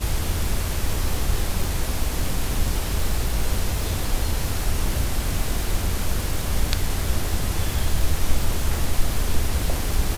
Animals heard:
Blue Jay